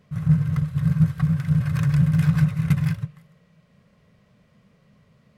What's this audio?
stone on stone ST
dragging a sandstone over a similar stone